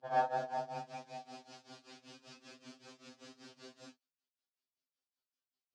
A couple of IR from a field recording at Carnarvon Gorge Amphitheatre, a very subtle sandstone acoustic, not a big reverb, but warms up a flute nicely....this place is an ancient aboriginal initiation site